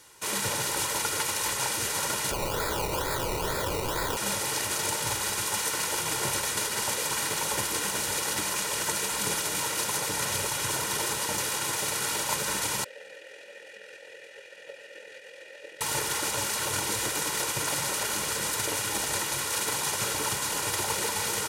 water cascading out of retreating Solheimajokull glacier, Southern Iceland. Shure WL183, FEL preamp, Edirol R09 recorder
climate-change, field-recording, flickr, glacier, global-warming, iceland, nature, water, waterfall